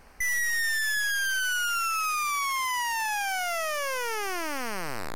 Sweep 2000-20Hz
20, hz, sweep